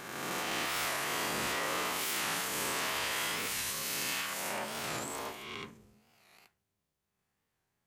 phased multistricken crash
I don't like this version. It doesn't have enough bass. I created it because some nationalist who doesn't recognize the unique identity and sentience of individuals couldn't resample it in standard Hz properties.